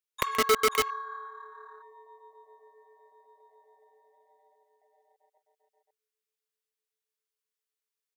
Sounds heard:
chink and clink, glass